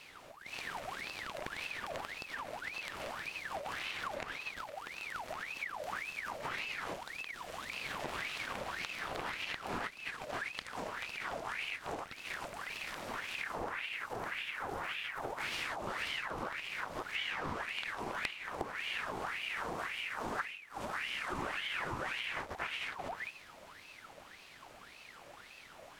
Fabric Rustling
Making noises with textile. Recorded in XY-Stereo with Rode NT4 in Zoom H4.
cloth, clothing, fabric, nails, rustling, sand, scratching, texture